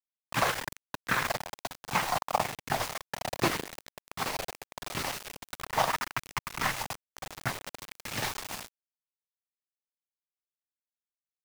Since snow has been so widespread, thought it would be a good time to stockpile the beautiful crunchy, crisp sound of walking on it. This was recorded the evening of February 15, 2021 using my Marantz PMD661 audio recorder and the bulletproof, dynamic Beyerdynamic ME58 microphone. The temperature was 2 degrees farenheit.
Walking, Ice, Snow, Winter, Cold